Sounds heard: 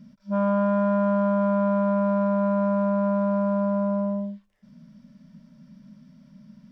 wind instrument and woodwind instrument, musical instrument, music